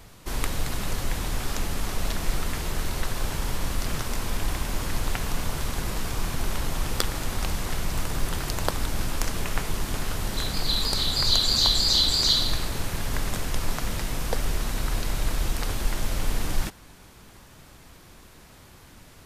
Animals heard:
Ovenbird